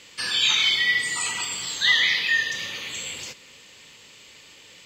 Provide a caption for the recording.
Woodland dawn chorus Stereo
Bird song in Royden Park on the Wirral Peninsular UK. Recorded with a pair of Rode NT5s mounted on an Olson Wing Array clone into an ancient Tascam HD-P2. Best with headphones.
birdsong, nature